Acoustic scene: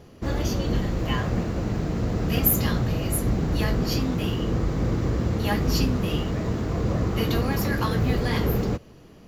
subway